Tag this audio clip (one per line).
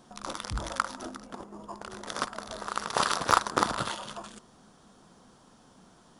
candy
crinkle
opens
wrapper